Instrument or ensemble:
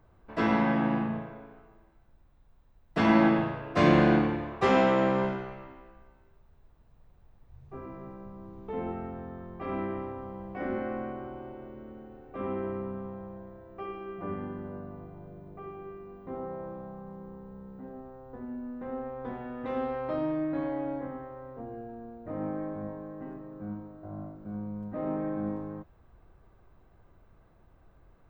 solo piano